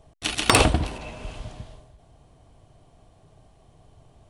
A thin wooden door, locked from the inside with a bolt. Someone forces it open from the outside. This is the sound of the bolt tearing through the wooden door-frame. I mixed the splintering of wood with a dull clang of metal on metal to simulate the situation. Recorded with a Rode Video Mic attached to a camera. My first time recording a sound!